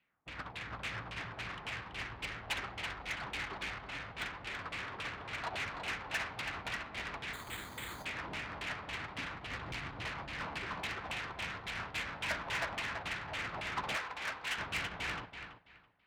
PARIS Hailstorm 2014-06-09@1am
Binaural recording of a Hailstorm recorded from my appartment in the 20th district of Paris (FR) (9th of June 2014, 1am)
OKM with Nagra Ares II.
HENCE LISTEN WITH HEADPHONES!
ambient, paris, thunder, Hail, nature, storm, rain, weather, Hailstorm, ambiance, lightning, thunder-storm, binaural, field-recording, HRTF, thunderstorm, city, OKM